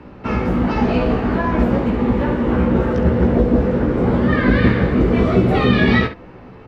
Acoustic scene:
subway station